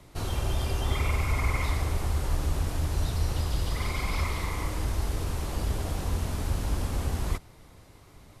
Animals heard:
Northern Waterthrush